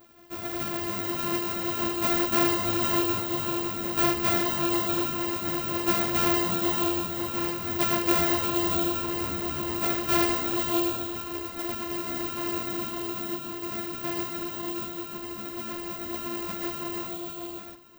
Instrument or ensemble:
solo piano